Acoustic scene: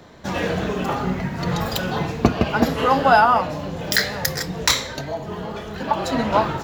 crowded indoor